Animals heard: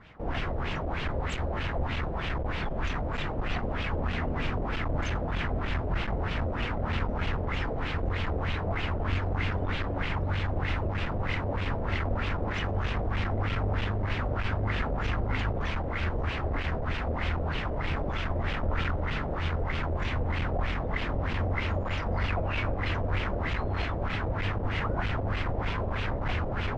Keel-billed Toucan, Yellow-crowned Euphonia